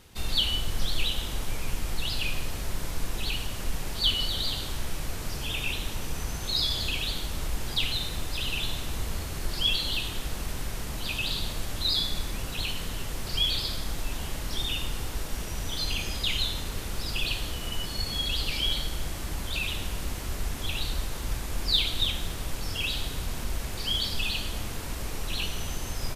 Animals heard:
Black-throated Green Warbler, Blue-headed Vireo, Hermit Thrush, Red-eyed Vireo